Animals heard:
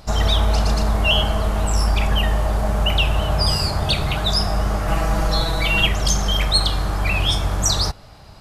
Gray Catbird